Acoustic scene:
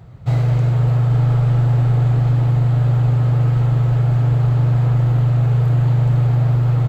elevator